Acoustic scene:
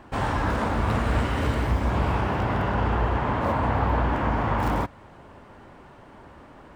street